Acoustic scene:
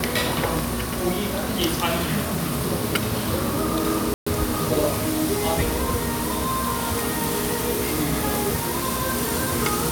restaurant